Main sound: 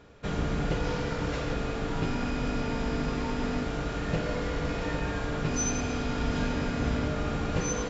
slide rail